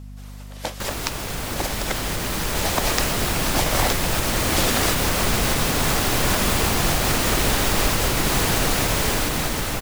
soil 15a darkshoes walk
Walking on soil: dark shoes. Recorded with a ZOOM H2 in a basement of a house: a wooden container placed on a carpet filled with soil. Normalized with Audacity.
walking, step, footsteps, walk, footstep, steps